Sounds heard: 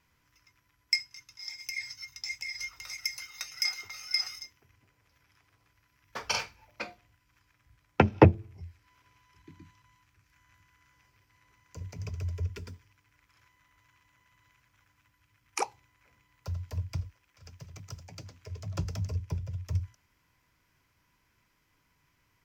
cutlery dishes, keyboard typing, phone ringing